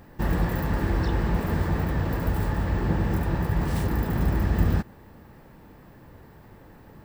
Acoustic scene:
car